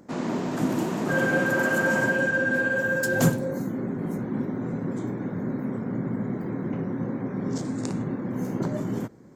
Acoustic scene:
subway